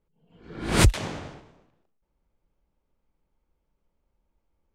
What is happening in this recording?
whoosh into hit 002
Designed whoosh into impact